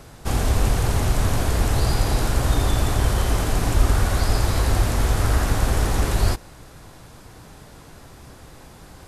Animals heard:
Black-capped Chickadee, Eastern Phoebe